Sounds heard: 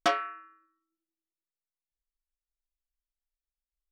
snare drum, drum, percussion, musical instrument, music